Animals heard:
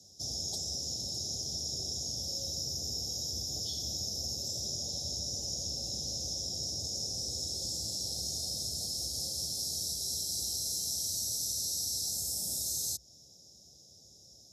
Amazonian Motmot, Buff-throated Woodcreeper, Hauxwell's Thrush